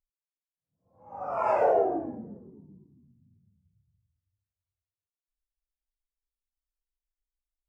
A spaceship flyby. A little doppler shift in there. A little reminiscent of a tie fighter. Shorter than version 2 and 3.